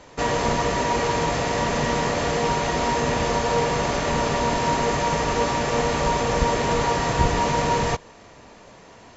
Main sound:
fan